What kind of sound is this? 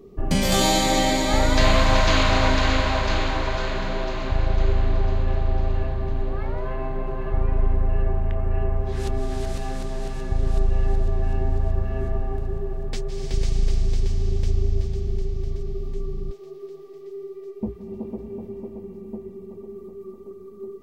Cinematic guitar loop and fx-
Synth:Abletonlive,kontakt, Reason.
rhythmic, loop, electronic, ambience, sound, music, synth, track, noise, ambient, 120bpm, original, atmosphere, guitar, ambiance